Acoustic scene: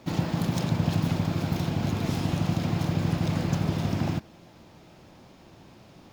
street